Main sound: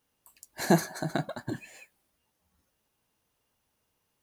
laughter